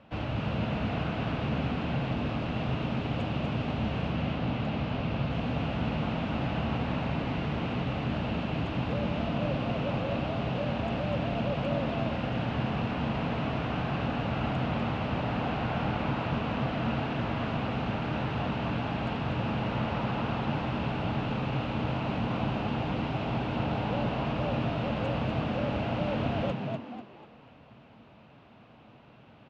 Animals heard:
Barred Owl